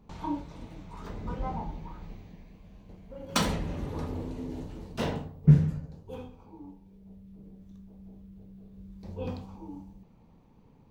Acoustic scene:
elevator